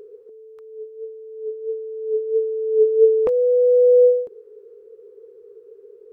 PALANDJIAN Camille 2014 2015 resonance1
THE DIFFERENT CREATION STEPS
- Creation of a sinusoidal sound of 3s with a frequency of 440Hz (La)
- Creation of an other sinusoidal sound of 1s at the end of the first one, with a frequency of 493,9Hz (Si)
- Fade-out effect to gradually decrease the sound volume between 3,80 and 4,00s
- Modification of the envelope at the end of the sound
- Wahwah effect with the following parameters :
LFO Frequency - 1,5Hz
Start-up phase - 0 deg
Depth - 30%
Resonance - 4.0
Wha frequency lag - 30%
- Modification of the sound's envelope to obtain a crescendo effect
resonance, science-fiction, sonar, suspens, wahwah